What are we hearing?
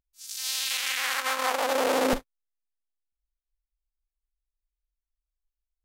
semiq fx 13
horror, fi, strange, sci-fi, sfx, sci, fx, freaky, effect, weird